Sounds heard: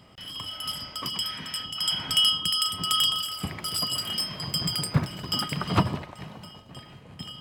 bell